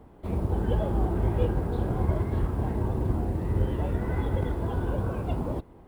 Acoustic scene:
residential area